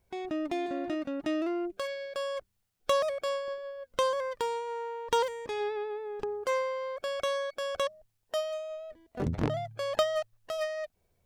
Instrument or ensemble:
acoustic guitar